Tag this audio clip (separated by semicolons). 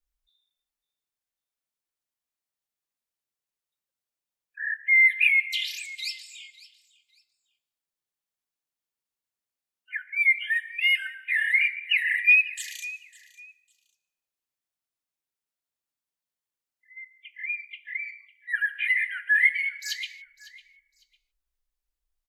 blackbird; dawn; flute; garden; isolated; park; song; whistling